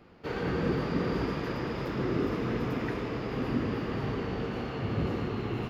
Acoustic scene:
subway station